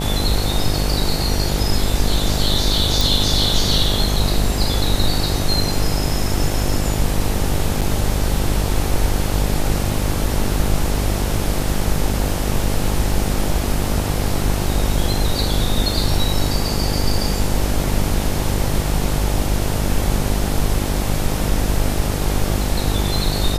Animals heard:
Ovenbird, Winter Wren